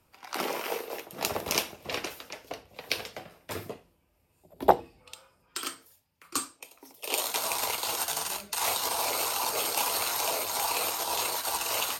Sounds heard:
coffee machine